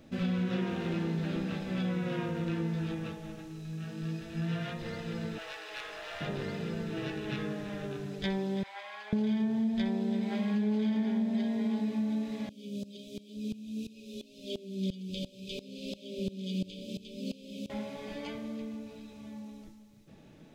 I duplicated a guitar gliding sound (made with a slide, sort of) and mixed the two tracks applying some displacement in time. Was looking for a 'fugue' effect.